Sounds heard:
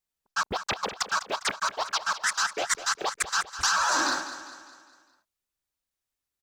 scratching (performance technique), musical instrument, music